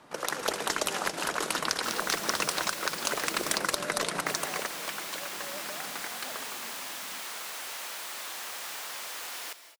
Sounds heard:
applause, crowd, human group actions